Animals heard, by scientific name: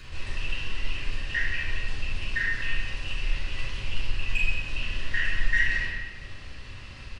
Boana bischoffi, Sphaenorhynchus surdus